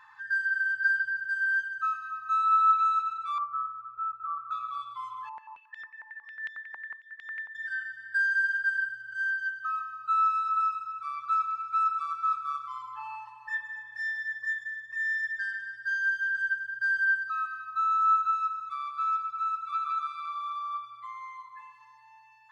Fairy creepy sound
I made this by playing a piccolino recorder and then adding reverb to it. There was a loop ready-made in garage-band that I used as a model but then changed it because I didn't want it to loop. I added flourishes so that it ends. This is the intro for an audio book I am recording but since I created the sound, I can share it. I would be happy if anyone else wanted to use it.
creepy, curious, eerie, Fairy, haunted, spooky, weird, wondering